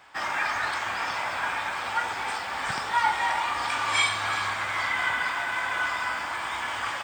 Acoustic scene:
residential area